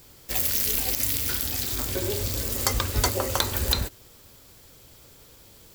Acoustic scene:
restaurant